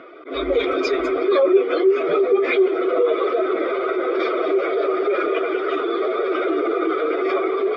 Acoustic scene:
bus